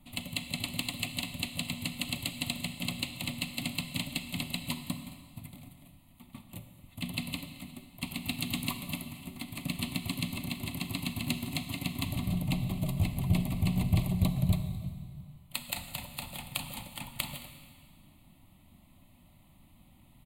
recording of typing on a manual typewriter, a couple of small jams